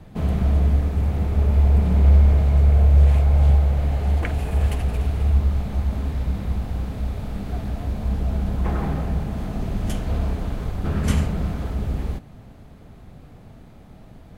19.08.2011: twentieth day of ethnographic research about truck drivers culture. Hamburg in Germany. The noise made by huge container crane. The yard of sud west terminal in the river port in Hamburg.